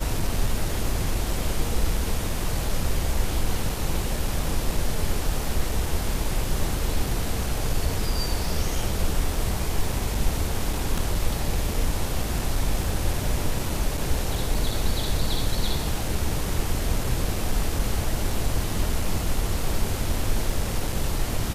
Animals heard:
Black-throated Blue Warbler, Ovenbird